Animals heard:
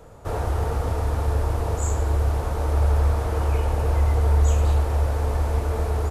Baltimore Oriole, unidentified bird